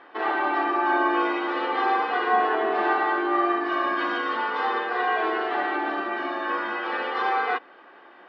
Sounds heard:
church bell, bell